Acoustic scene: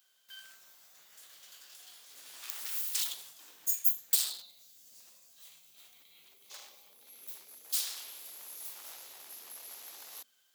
elevator